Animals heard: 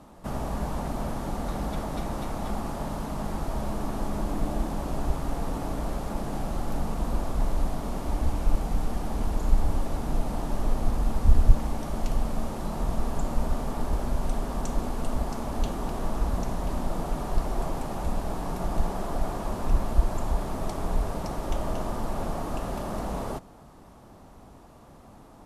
Red-bellied Woodpecker, unidentified bird